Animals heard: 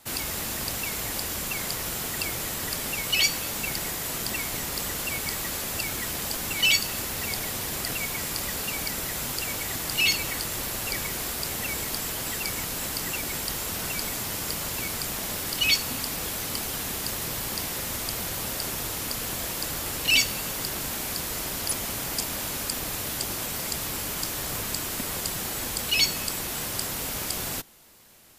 Fork-tailed Drongo